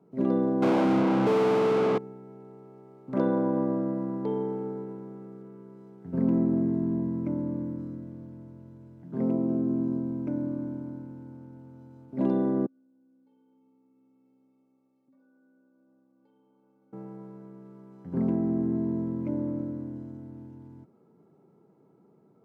Lofi Downtempo Keyboard / Rhodes Loop Created with Korg M3
80 BPM
Key of C Major
Portland, Oregon
May 2020
loop, keyboard, dark, chill, korg, lofi, rhodes, digital, downtempo, 80BPM, piano, keys